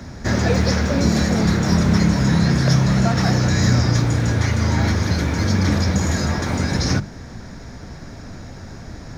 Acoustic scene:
street